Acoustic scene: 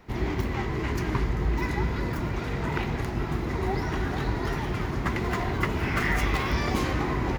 residential area